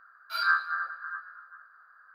Fantasy ui Button 1
Fantasy_ui_Button ui chimes crystal chime bell fairy sparkle jingle magic ethereal tinkle spell airy sparkly